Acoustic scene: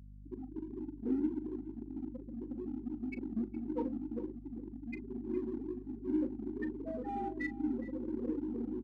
park